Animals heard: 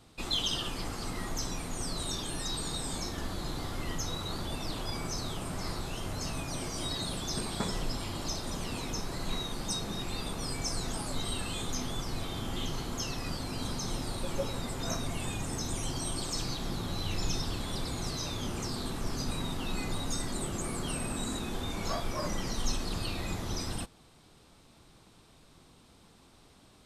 Golden-faced Tyrannulet